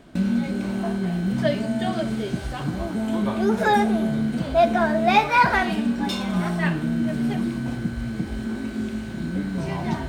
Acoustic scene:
crowded indoor